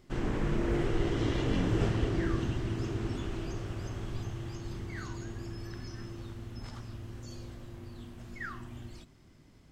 Birds fair outside of Jogjakarta. Java, Indonesia.
- Recorded with iPod with iTalk internal mic.